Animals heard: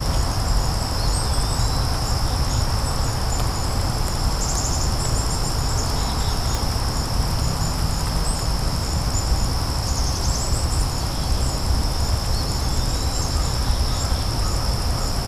Black-capped Chickadee